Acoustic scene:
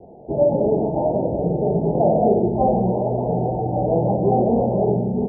restaurant